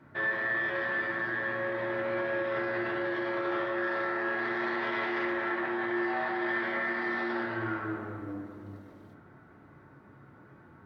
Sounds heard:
alarm